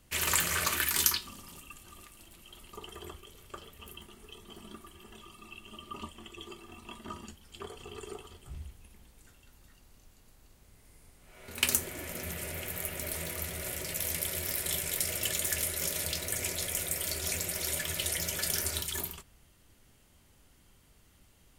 Tap Running & water draining in sink
A tap being turned on and off, with water draining at the end. Some handling noise in places, sorry about that. Has been recorded using a filter at 115Hz.
Sink, Tap, Bathroom